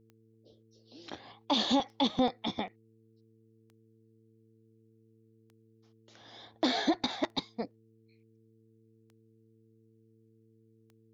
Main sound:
cough